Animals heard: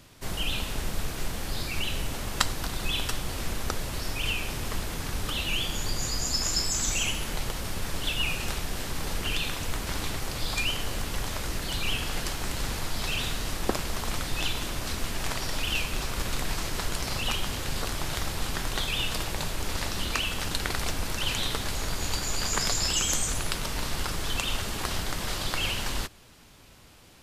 Blackburnian Warbler, Red-eyed Vireo